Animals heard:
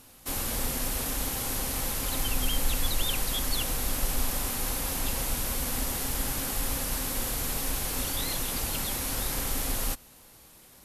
Hawaii Amakihi, House Finch